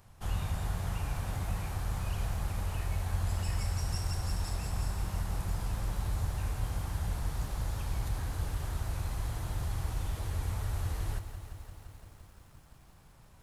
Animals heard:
American Robin, Hairy Woodpecker